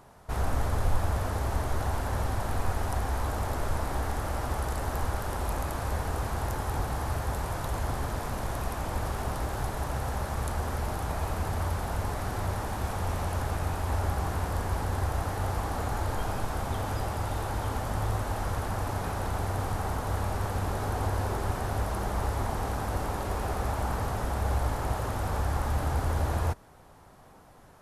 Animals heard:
Song Sparrow